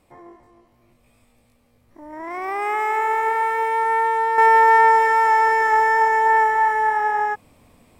moan7 ECHO HIGH PITCH
high pitched moaning of a woman for erie horror effect